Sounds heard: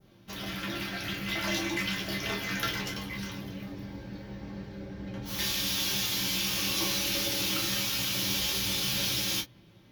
running water, toilet flushing